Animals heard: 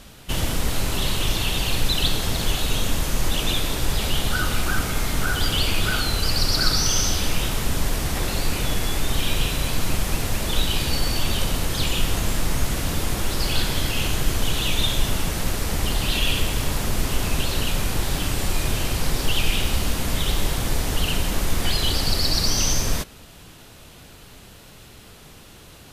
American Crow, Black-and-white Warbler, Black-throated Blue Warbler, Blackburnian Warbler, Eastern Wood pewee, Red-eyed Vireo